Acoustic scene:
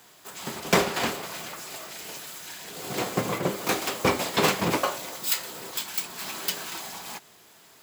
kitchen